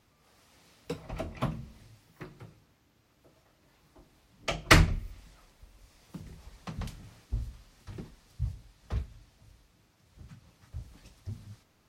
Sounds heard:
door open close, footsteps